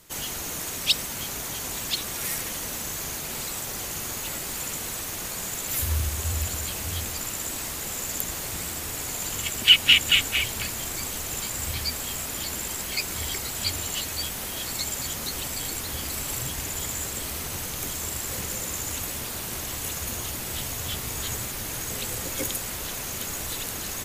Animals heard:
Egyptian Goose